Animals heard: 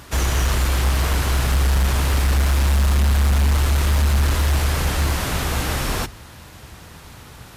Black-throated Green Warbler, Winter Wren